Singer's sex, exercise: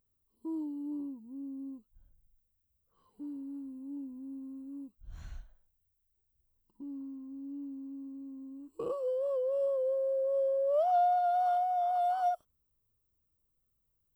female, long tones